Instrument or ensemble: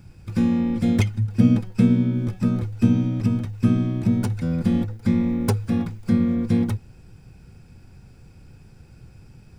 acoustic guitar